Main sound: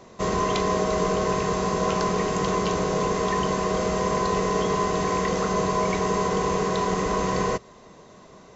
pump